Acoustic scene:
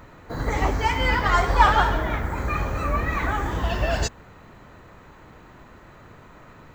park